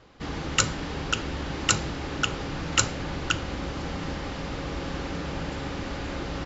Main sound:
valve